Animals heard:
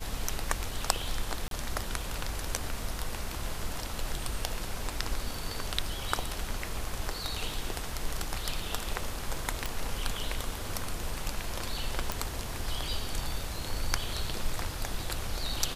Black-throated Green Warbler, Eastern Wood pewee, Red-eyed Vireo